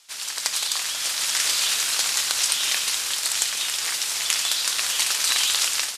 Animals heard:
Red-eyed Vireo